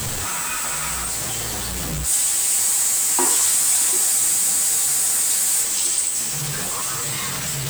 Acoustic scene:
restroom